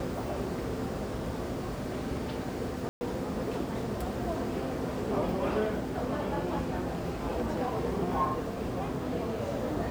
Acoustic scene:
subway station